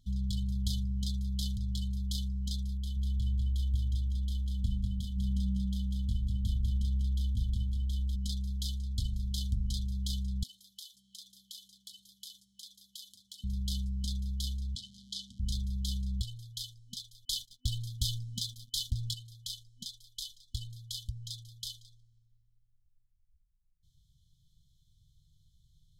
A little loop I created when I was playing with the order and keys of the percussion
bamboo, Loop